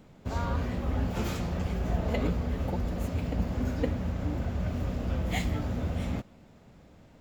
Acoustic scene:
restaurant